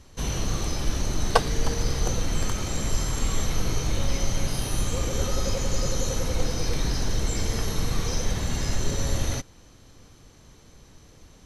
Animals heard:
Amazonian Motmot, Undulated Tinamou, White-winged Becard, unidentified bird